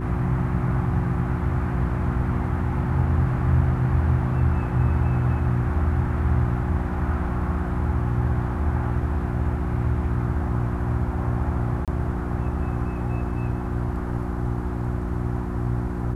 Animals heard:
Tufted Titmouse